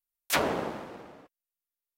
AO Subtractor Snare 1 1
Inspired by a discussion on the Ambient Online forum:
Used the Subtractor synth from Reason.
Please refer to the pack description for a full list of the sounds synthesized.
AO_Subtractor_Snare_1_1
Just a burst of noise in Reason Subtractor with a Low-pass filter.
Noise decay 127 (max 127), noise color 76 (max 127), noise level 127 (max 127).
Amp envelope is decay only, decay = 60 (max 127)
Filter env is also decay only, decay = 30 (max 127), amount 127. Filter set to Low-Pass 12, freq 57 (max 127), Res 0.